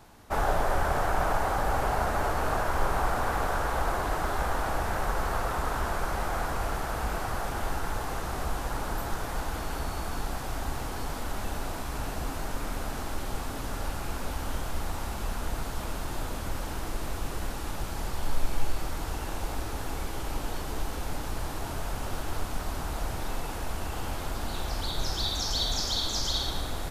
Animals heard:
Ovenbird